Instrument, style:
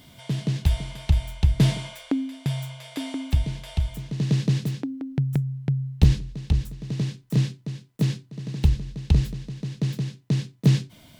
drum kit, rock